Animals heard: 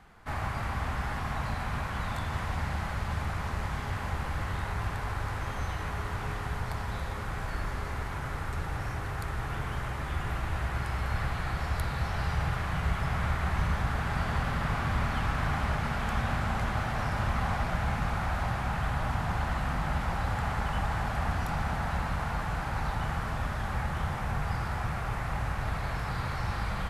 Common Yellowthroat, Gray Catbird